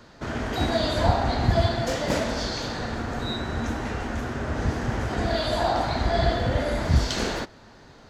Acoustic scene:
subway station